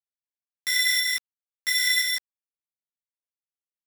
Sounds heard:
alarm